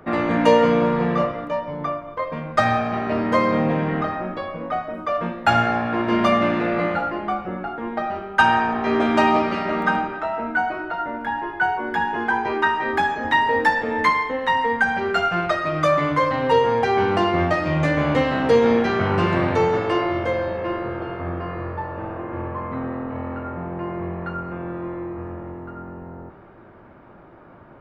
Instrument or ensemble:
solo piano